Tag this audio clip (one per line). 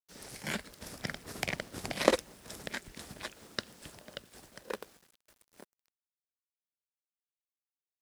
dog
monster
chew
crunch